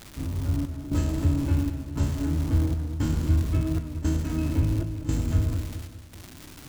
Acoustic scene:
car